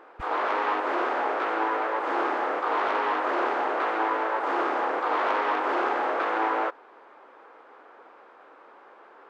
Free no profit hard trap beat.
if you advertise your song put in the title (prod.Doof)